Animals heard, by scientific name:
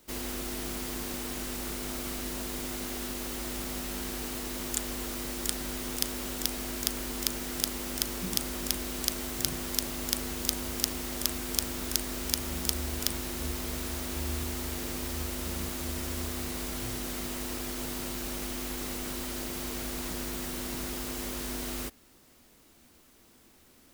Poecilimon elegans